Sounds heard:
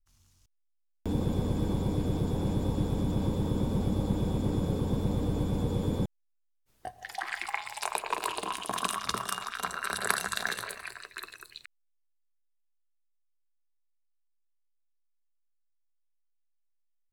coffee machine, microwave, running water